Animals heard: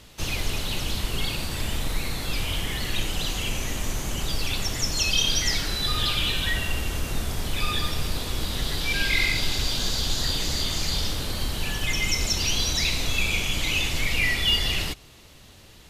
Black-and-white Warbler, Black-capped Chickadee, Blue Jay, Chestnut-sided Warbler, Eastern Wood pewee, Ovenbird, Red-eyed Vireo, Rose-breasted Grosbeak, Wood Thrush